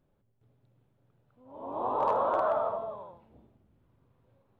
Ohh (Walla)
Just a random walla sound I did since I can't find a right reaction sound of audiences in the internet.
Like in my most walla sounds, I recorded my voice doing different kinds of "ohhs" and edited them out in Audacity.
:D
audience, crowd, ohh, sitcom, surprised, walla